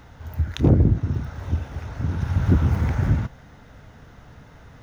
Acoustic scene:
residential area